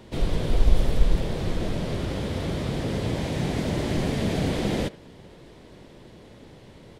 WindDec14th20154AM
A bunch of gusts as a warm moist mass of air from the south steamrolls over southern Illinois on, believe it or not, December 14th 2015. The temperature outside when I recorded this was 65 degrees! Not quite the norm for this time of year. Recording made with the Handy Zoom H4N recorder using the internal microphones.
winter, wind, field-recording, nature, bleak, weather, gusts